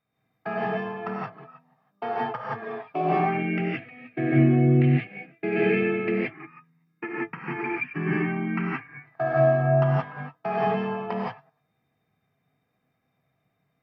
Funky Soul Acid Guitar 1 - 96bpm
96bpm, ambient, cool, fender, funky, groovy, guitar, improvised, lofi, loop, oldtape, quantized, soul, vintage